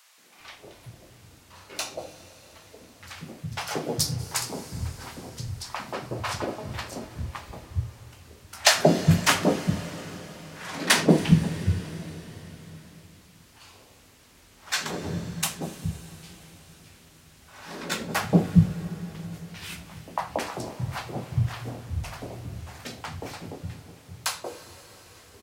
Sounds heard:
footsteps, light switch, wardrobe drawer open close